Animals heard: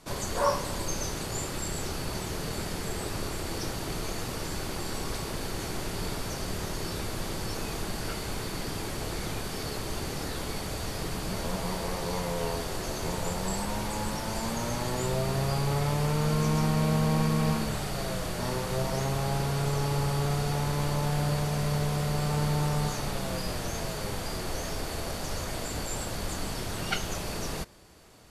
Chestnut-capped Brushfinch